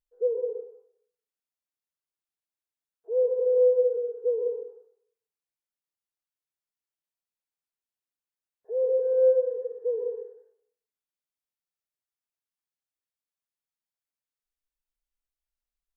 Isolated chant of a common pigeon